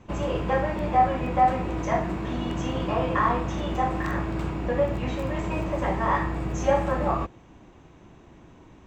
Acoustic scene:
subway